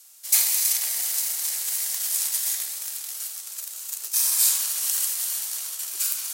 steam long
Recording of water poured on stove. Sustained steam. Recorded mono with a Neumann KM84.
stove, white-noise, sauna, noise, Steam